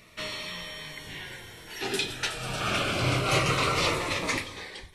lift uam 100311
10.03.2011: about 17.40. lift ride up-down. Sw. Marcin street, building of Historical Department where I work.
ventiletion, air-conditioning, lift, machine, field-recording, fan